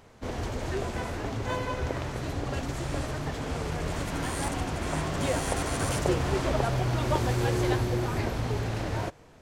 recorded somewhere in marais, paris.
motorbike, people, road, street